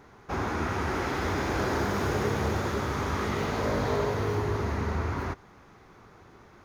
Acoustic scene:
street